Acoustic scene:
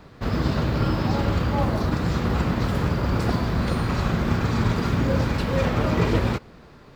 residential area